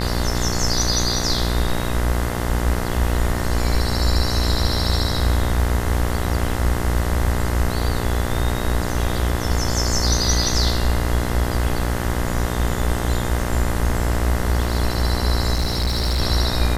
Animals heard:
Blackburnian Warbler, Chestnut-sided Warbler, Dark-eyed Junco, Eastern Wood pewee, Hermit Thrush, Pine Warbler, Red-eyed Vireo